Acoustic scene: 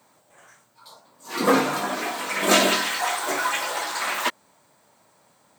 restroom